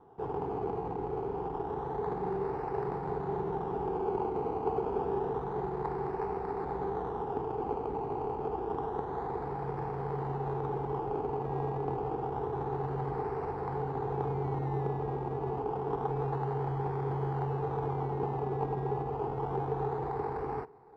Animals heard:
Ovenbird